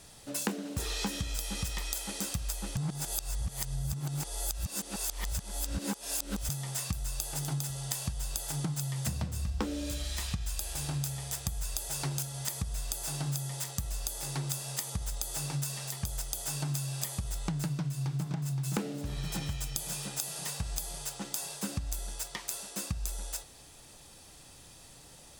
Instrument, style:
drum kit, afrocuban